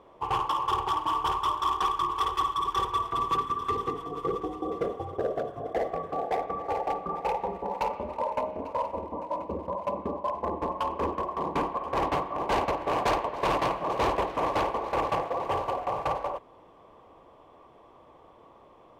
Terror 01 sad int loop
A minimalistic evil dark hammering sound best described as a crossover between a pneumatic drill and a cybernetic engenered hammer.